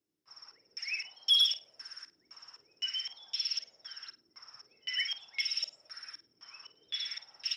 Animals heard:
Red-backed Scrub-Robin